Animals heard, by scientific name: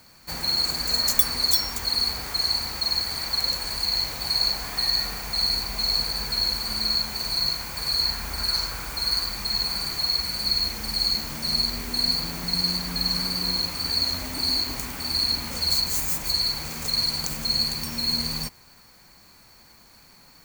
Gryllus campestris